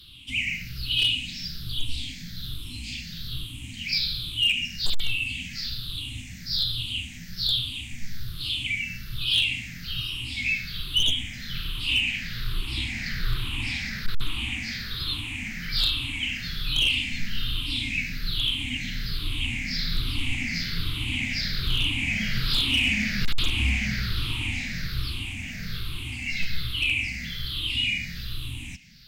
Stereo binaural recording of a quiet city neighbourhood, birds singing just before dawn. A bit of traffic.
birds, city, field-recording, morning